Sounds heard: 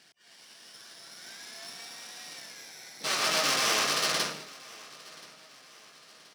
drill, power tool, tools